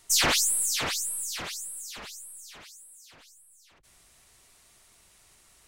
weird FX 2
Frequency modulation weird sound.